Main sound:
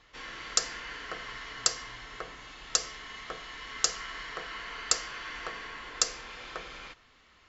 valve